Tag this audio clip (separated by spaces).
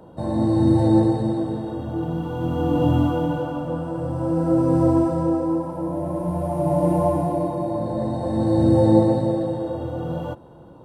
fx synth loop electro pad